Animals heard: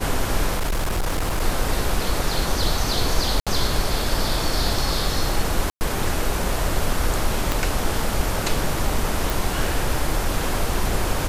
Ovenbird